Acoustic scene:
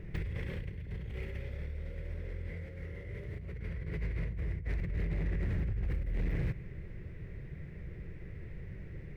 residential area